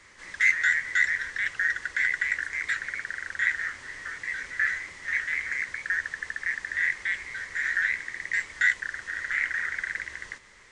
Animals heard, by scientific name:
Boana bischoffi